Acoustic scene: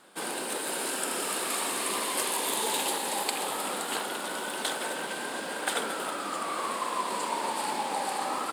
residential area